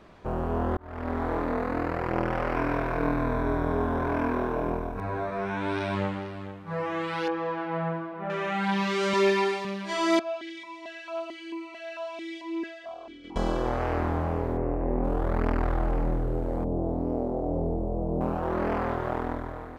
A less extreme but still fat supersquare sound from the Roland D50. One note played at the time. As the pitch goes up the digital imperfectness of the D50, or its typical character, when you like, becomes more apparent.
D50, Supersquare